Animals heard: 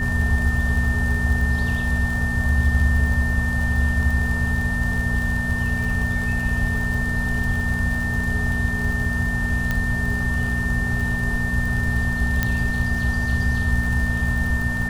Ovenbird, Red-eyed Vireo